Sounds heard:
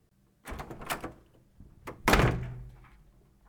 slam, door, domestic sounds and home sounds